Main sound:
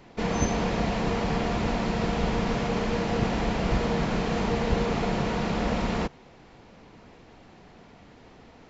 fan